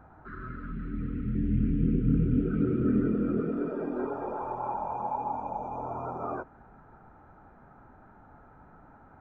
ambience on planet Zambiana
ambient, synth